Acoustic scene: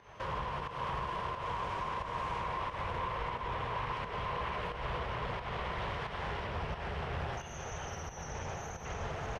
subway station